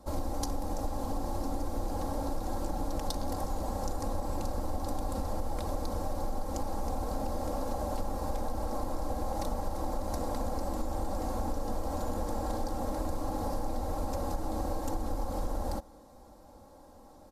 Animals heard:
Blackburnian Warbler